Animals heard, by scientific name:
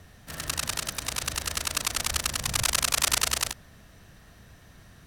Conocephalus fuscus